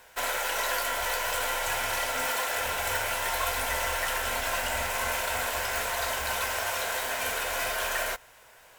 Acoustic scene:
restroom